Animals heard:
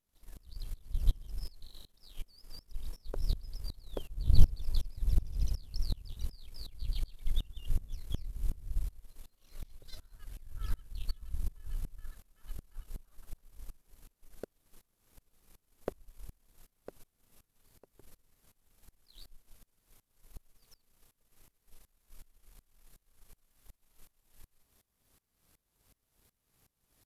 Erckel's Francolin, Eurasian Skylark, Hawaii Amakihi